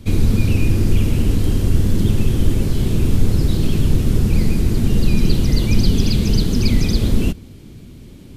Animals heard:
American Robin, Ovenbird, Red-eyed Vireo